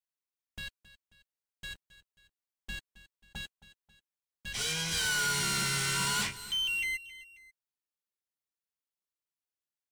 I recorded this safe in my hotel room in Italy using an ipod touch 3G with blue mikey 2 and FiRe 2 recording app.